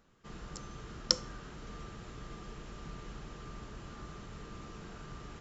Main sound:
valve